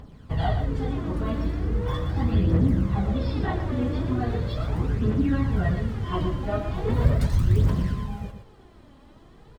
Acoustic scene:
bus